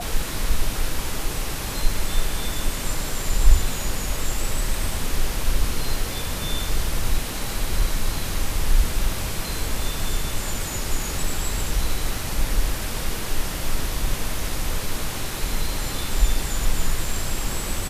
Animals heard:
Golden-crowned Kinglet, Mountain Chickadee